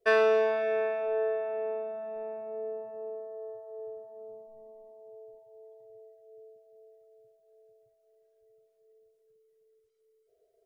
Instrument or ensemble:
strumstick